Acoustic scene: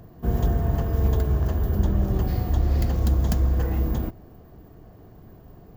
bus